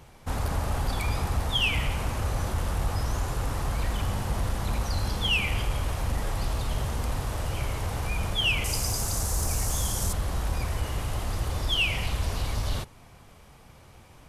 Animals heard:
Gray Catbird, Ovenbird, Veery